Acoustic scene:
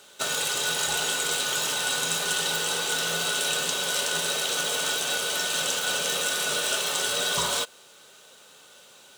restroom